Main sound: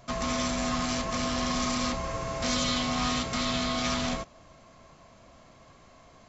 slide rail